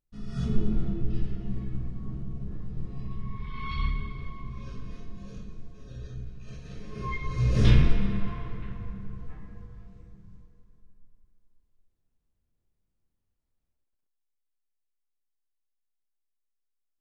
Sound made by bowing a detuned guitar tied to a clothes hanger. Recorded with two contact microphones. No effects were added, the apparent reverb tails are the waves resonating within both the guitar and the metallic clothes hanger.